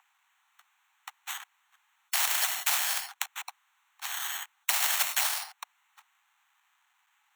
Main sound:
cough